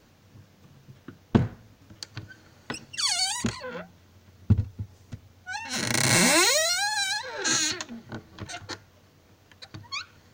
Kitchen cabinet door squeak and slam